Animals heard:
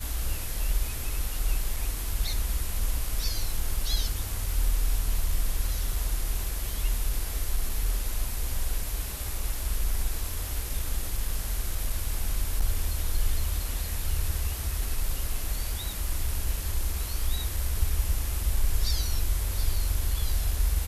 Hawaii Amakihi